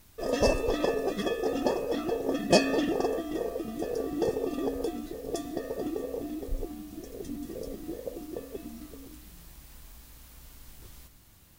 Having a 1 1/2" hard plastic Bocce ball (a wonderful Italian yard game) nearby, I thought I'd try tossing it into the bowl, held in the air horizontally by 3 wires, recording it's rolling around. This worked quite well.
When I come up with a better securing for the bowl in the air, I'll try it again with a greater throwing force as well hopefully with some marbles.